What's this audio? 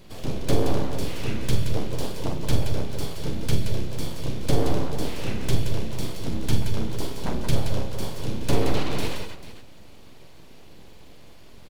wait for machine
In Am, 120 bpm. Created with Studio One.
Loop for game, film and other. I hope it'll be useful)